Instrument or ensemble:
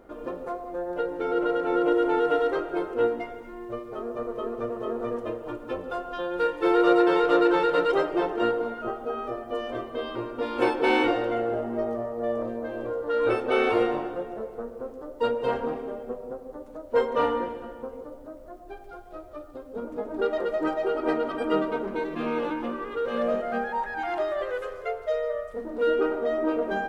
wind octet